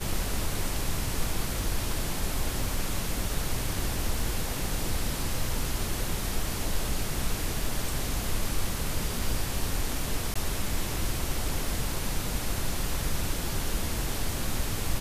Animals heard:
Black-throated Green Warbler